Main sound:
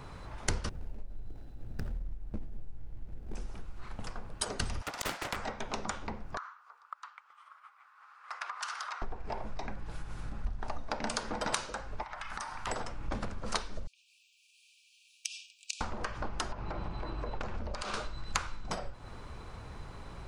alarm